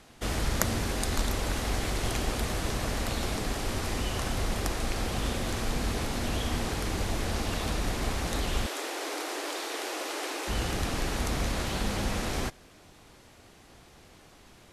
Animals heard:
Red-eyed Vireo